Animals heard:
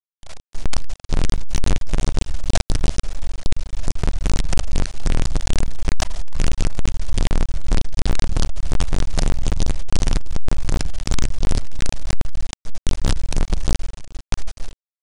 Band-rumped Storm-Petrel